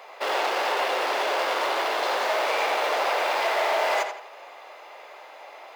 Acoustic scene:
subway station